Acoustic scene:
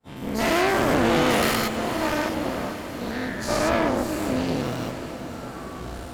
restaurant